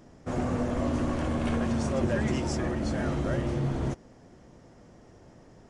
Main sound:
car